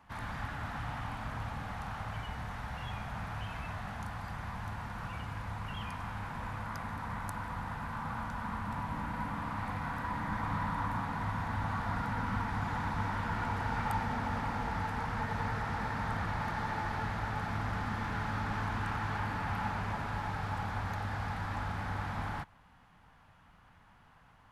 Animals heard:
American Robin